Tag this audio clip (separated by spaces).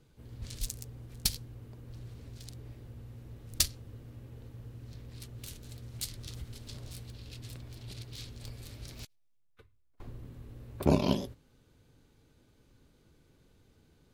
Diamonds-in-a-bag Diamonds pouring-diamonds steel